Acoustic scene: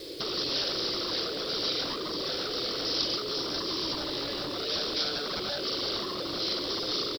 restaurant